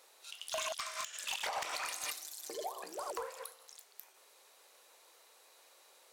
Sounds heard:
splash and splatter, liquid